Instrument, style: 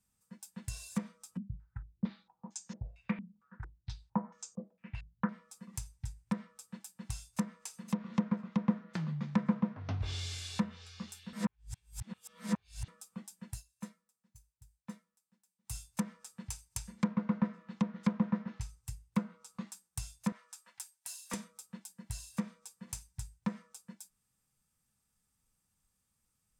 drum kit, funk